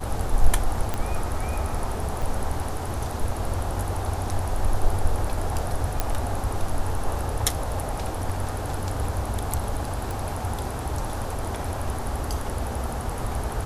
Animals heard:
Tufted Titmouse